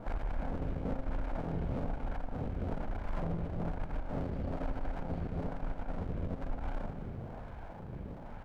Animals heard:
Dark-eyed Junco, Hermit Thrush